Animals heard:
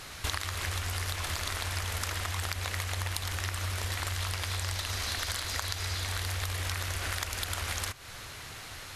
Ovenbird